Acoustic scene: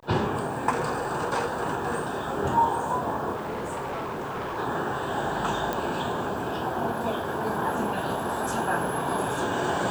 residential area